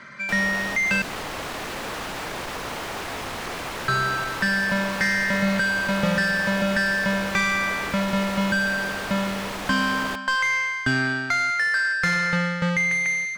Why don't you just DIE
Created via a neural network, science is great huh.
Chiptune 8 bit song
bits, music, electronic, nes, 8-bits, mario, electro, chiptune, beat, techno, loop, 8, house, eight, track, rhytm, bass, song, bit, bassy, sega, rhythmic, gabba, 8-bit